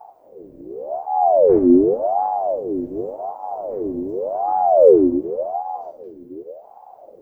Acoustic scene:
elevator